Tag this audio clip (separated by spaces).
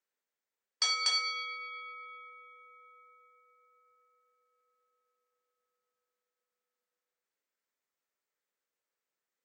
bell box boxing ding effect fight game intros percussion sfx signal sound sound-design sound-effect sport